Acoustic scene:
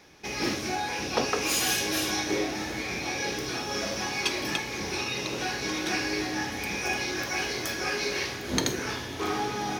restaurant